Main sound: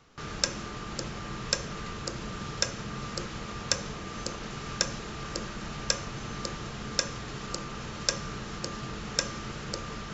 valve